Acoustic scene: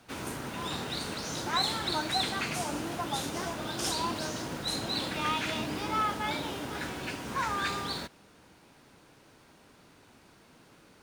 park